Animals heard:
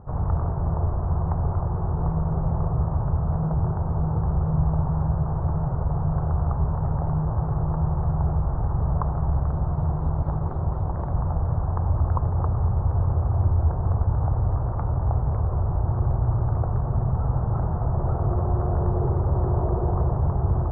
Ovenbird, Veery